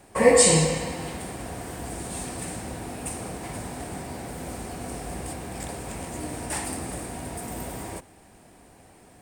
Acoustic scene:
subway station